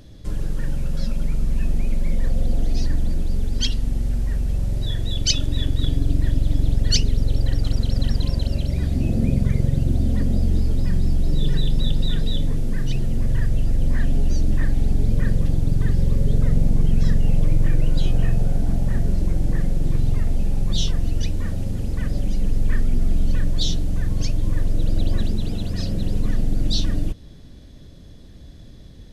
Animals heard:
Erckel's Francolin, Hawaii Amakihi